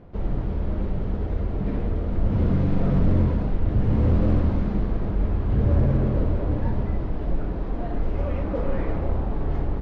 indoors empty bar noisy ambient 2
ambient, bar, empty, indoors, noisy